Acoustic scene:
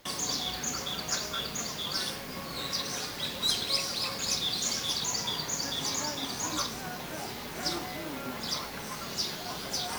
park